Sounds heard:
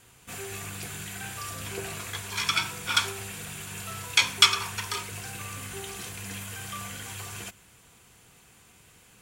cutlery dishes, phone ringing, running water